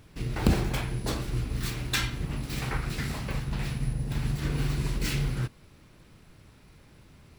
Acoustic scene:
elevator